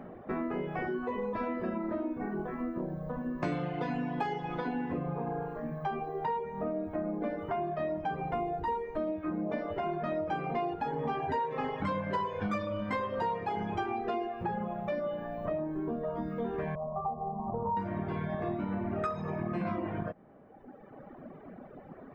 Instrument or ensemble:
solo piano